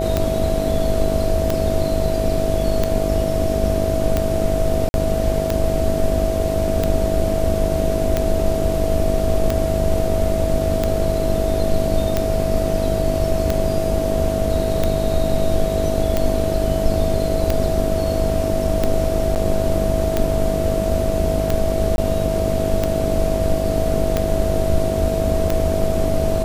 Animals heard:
Hermit Thrush, Winter Wren